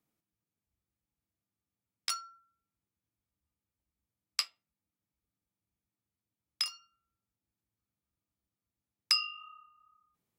Glass Clink Pack
Jar, Knife, Glass, Glass-Bowel, Shattering, Wine-Glass, Breaking, Cracking, Crack, Metal, Glass-Jar, Fork, Dong, Breaking-Glass, Spoon, Knock, Glass-Cup, Clinking, Foley, Cleaning, Dinner, Kitchen, Clink